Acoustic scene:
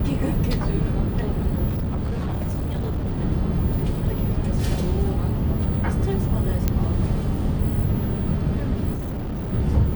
bus